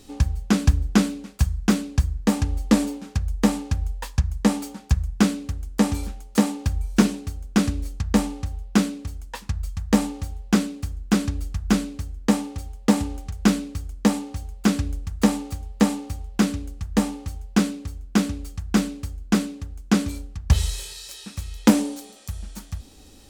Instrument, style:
drum kit, rock